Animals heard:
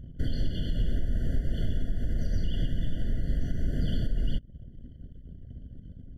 Red-eyed Vireo